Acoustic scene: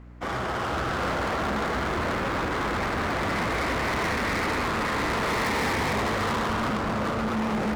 street